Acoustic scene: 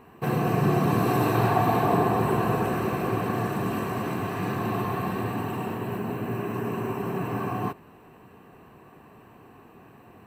street